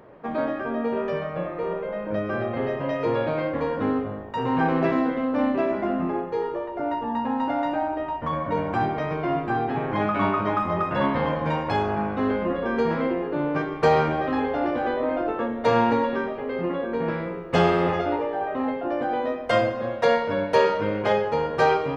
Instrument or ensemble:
solo piano